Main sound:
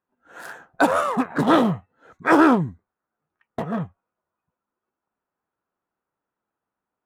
throat clearing